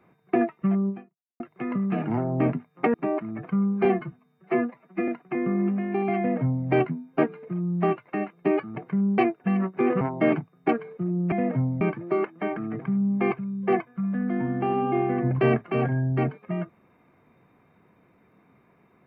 Latin Soul Acid Guitar - 96bpm
96bpm, ambient, cool, fender, funky, groovy, guitar, improvised, latin, lofi, loop, oldtape, quantized, rhythmic, salsa, soul, vintage